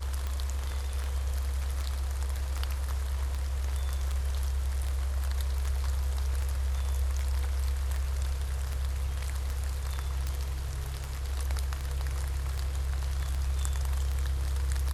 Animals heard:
Black-capped Chickadee